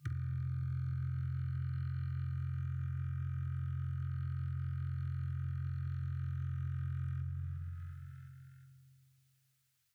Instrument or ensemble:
contrabass